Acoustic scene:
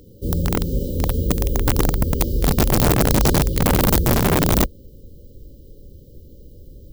elevator